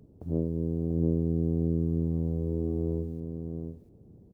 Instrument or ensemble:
bass tuba